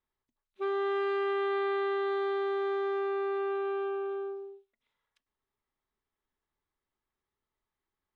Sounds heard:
wind instrument and woodwind instrument, musical instrument, music